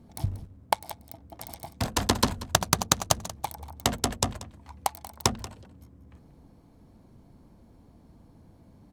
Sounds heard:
typing, domestic sounds and home sounds